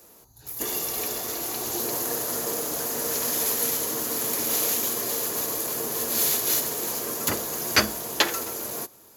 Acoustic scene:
kitchen